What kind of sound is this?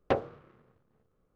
wooden tock fuzz
tap on the wooden resonance body of my Yamaha Piano. mixed with Fuzzplus Effect from Audio Damage
acoustic, fuzz, hit, piano, resonance, warm, winter, wood